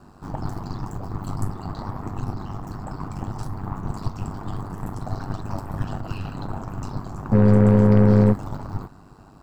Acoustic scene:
park